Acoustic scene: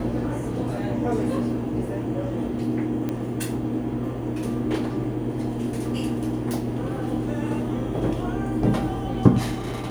cafe